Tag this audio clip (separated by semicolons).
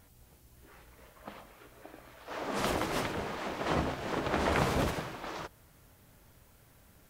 Jacket; Flapping; Cloth; Foley; Clothing; Shacking; Plastic; Movement